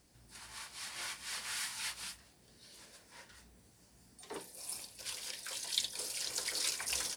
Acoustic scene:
kitchen